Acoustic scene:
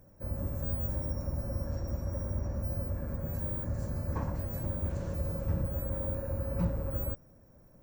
bus